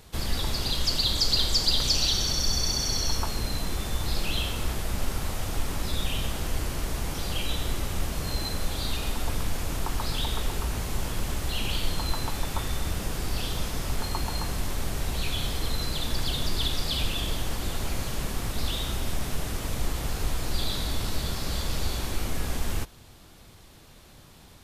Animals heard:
Black-capped Chickadee, Black-throated Green Warbler, Dark-eyed Junco, Ovenbird, Red-eyed Vireo, Yellow-bellied Sapsucker